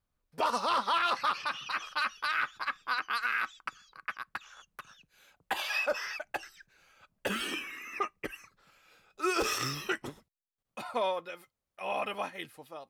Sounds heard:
laughter, cough, human voice, respiratory sounds